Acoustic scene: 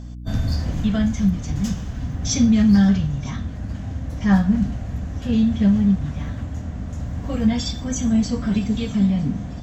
bus